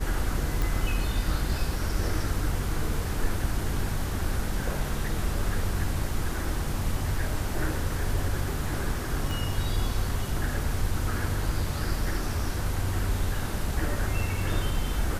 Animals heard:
Hermit Thrush, Northern Parula